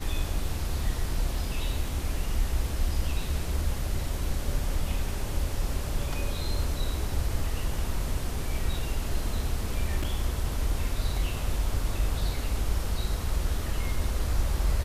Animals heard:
Red-eyed Vireo